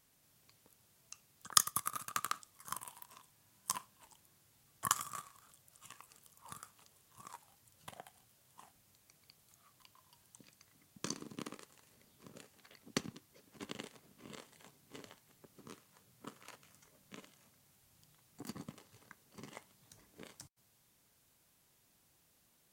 Chewing something crunchy